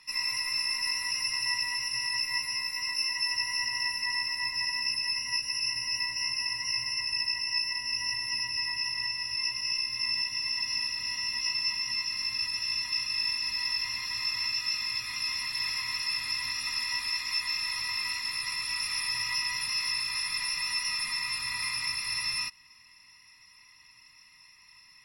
a slab of synthetic ice. or a cold shower...or
cold, drone, soundscape, artificial, pad, ambient